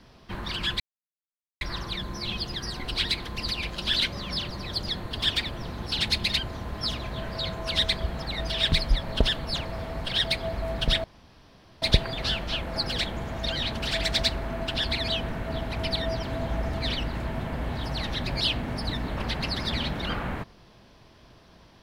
Birds in a park
birdsong, forest, ambience, park, spring, ambient, birds, nature, outside, field-recording, bird